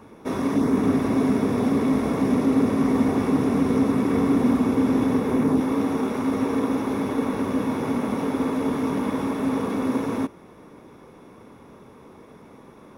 Tea Kettle Heating and Boiling
A tea kettle going from heating water to boiling water.
boil, boiling, boiling-water, brewing, heating, kettle, pot, tea